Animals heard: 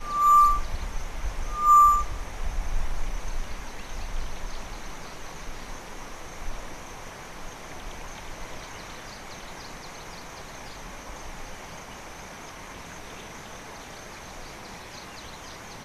Tropical Boubou